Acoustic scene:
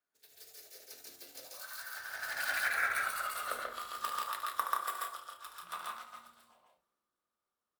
restroom